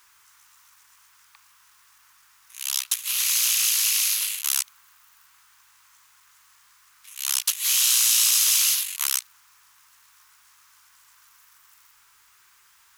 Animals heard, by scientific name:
Arcyptera fusca